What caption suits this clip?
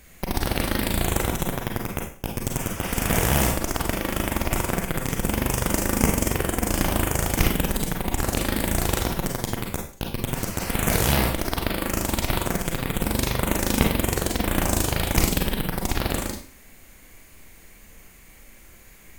Spoke Spinna 04
Da spoke, da spins, da storted. Field recording of a bike tire spinning, ran through several different custom distortions.
click, distorted, bicycle, spoke, weird, static, noise